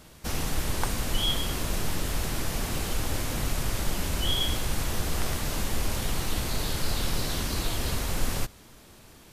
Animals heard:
Black-throated Blue Warbler, Ovenbird, Veery